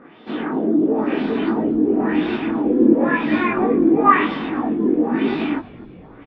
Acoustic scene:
park